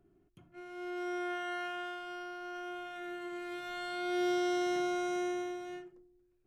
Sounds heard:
bowed string instrument, musical instrument, music